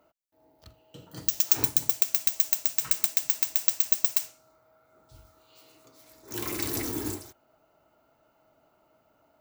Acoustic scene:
kitchen